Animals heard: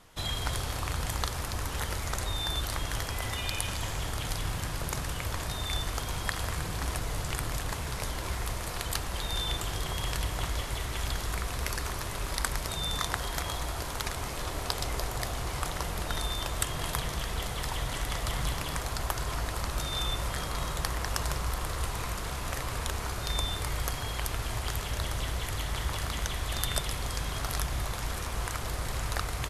Black-capped Chickadee, Northern Cardinal, Wood Thrush